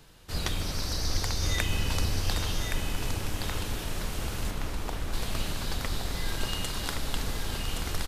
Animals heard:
Black-throated Blue Warbler, Ovenbird, Red-eyed Vireo, Wood Thrush